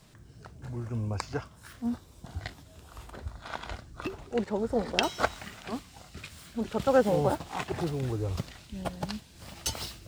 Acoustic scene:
park